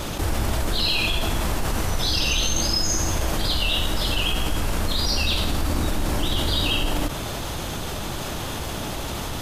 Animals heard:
Black-throated Green Warbler, Red-eyed Vireo